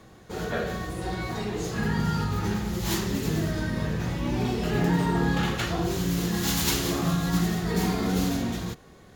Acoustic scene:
restaurant